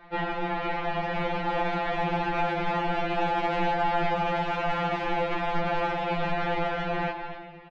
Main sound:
fan